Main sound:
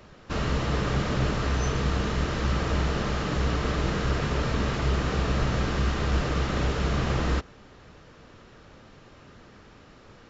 fan